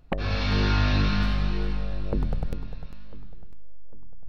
vw-undergrindust
Some strange electric machine, created in Virtual Waves!
distortion, industrial, processed